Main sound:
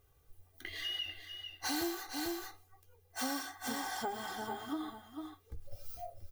sigh